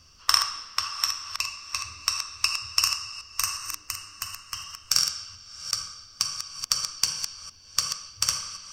Pull up the clock.
Recorded with Zoom H1. Pulled up the old clock. Edited the recording in Sound Forge.